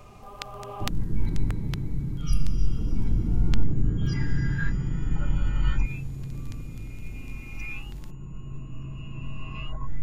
2-bar loop created with Audiomulch
2-bar, ambient, click, electronic, hiss, industrial, pad, processed, sound-design, sustained